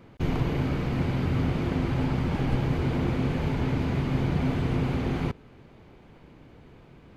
This sound is created by the servers used by journalism students.
laboratorys, UPFCS12, campus-upf